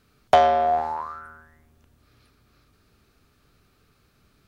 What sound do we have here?
jaw harp1
Jaw harp sound
Recorded using an SM58, Tascam US-1641 and Logic Pro
boing, bounce, doing, funny, harp, jaw, silly, twang